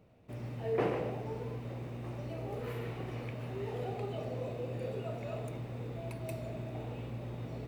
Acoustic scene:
restaurant